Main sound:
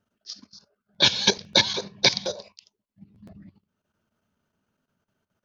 cough